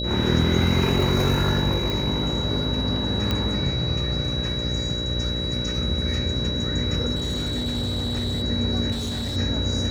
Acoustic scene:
street